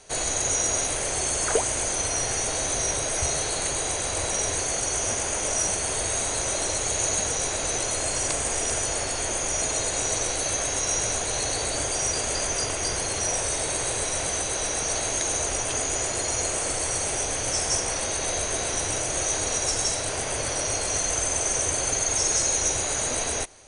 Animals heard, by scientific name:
Leptodactylus flavopictus